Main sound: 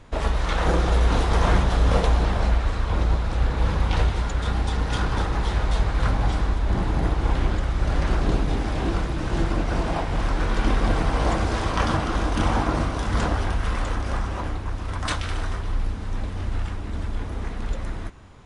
car